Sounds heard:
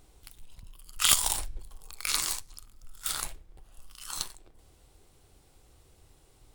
chewing and mastication